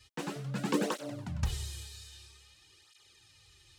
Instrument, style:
drum kit, soul